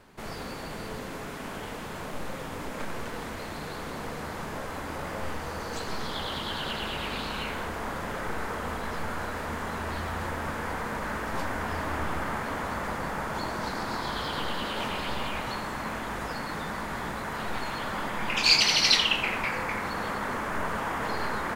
garden nero 6 channel
Recorded with Zoom H2 at 7:30 am. Near street-noice with several birds
6channel, garden